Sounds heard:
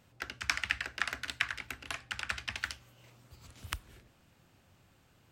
keyboard typing